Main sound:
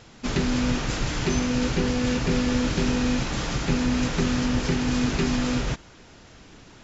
slide rail